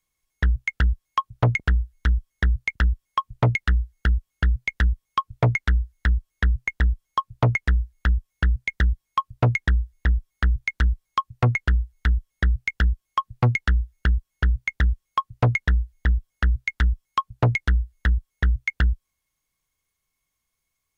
Some recordings using my modular synth (with Mungo W0 in the core)
Analog, Modular, Mongo, Synth, W0